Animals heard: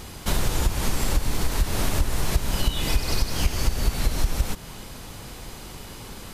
Black-throated Blue Warbler, Ovenbird, Ruffed Grouse